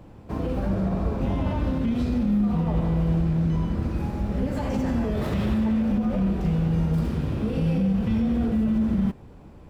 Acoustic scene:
cafe